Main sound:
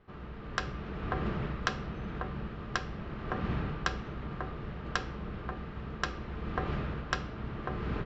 valve